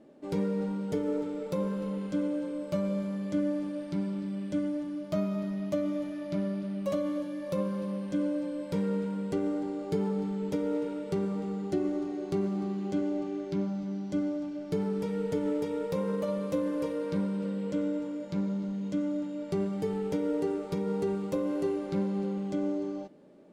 Pretty Synth Melody 100bpm C minor
Melody made in FL Studio at 100 bpm C minor.